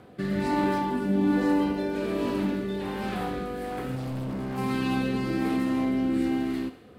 Igrexa Románica Pesqueiras [12 08 13]
Recorded inside Pesqueiras romanesque church, dated from XIII century.
Victor Soto plays a traditional folk galician instrument called Zanfona and Quico Comesaña uses an Harp to play a traditional galician song.
field-recording, galicia